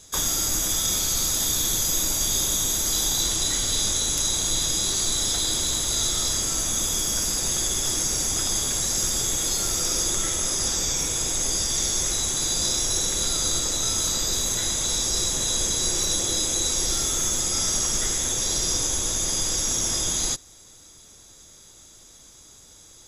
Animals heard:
Buckley's Forest-Falcon